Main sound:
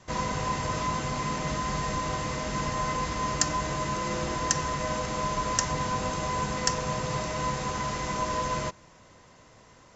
valve